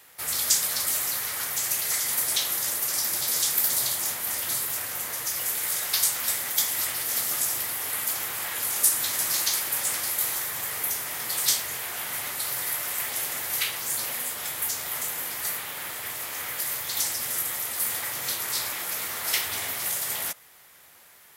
20070725 lomanlaan shower s
Recording of a person taking a shower. Used in a study of noise-filtering.